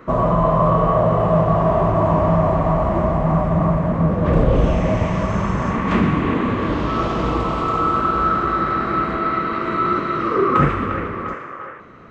Mechanical Shutdown
A machine door shutting down